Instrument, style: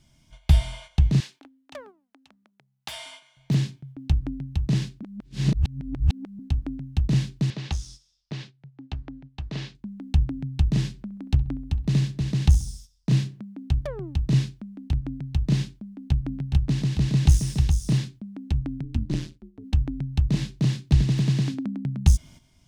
drum kit, rock